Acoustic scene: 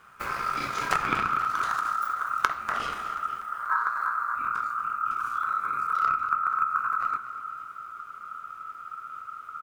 elevator